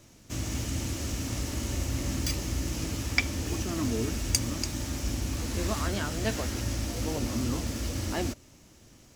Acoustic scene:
crowded indoor